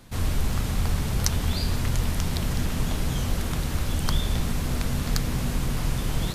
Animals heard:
Olive-sided Flycatcher, Yellow-bellied Flycatcher